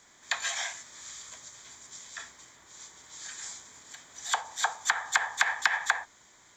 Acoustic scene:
kitchen